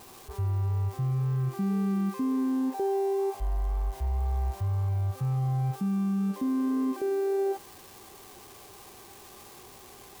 psc puredata synth